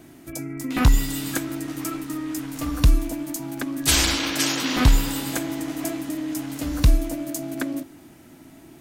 beat combio 8
guitar, explosion sound and beat sampled by Logic
120-bpm, beat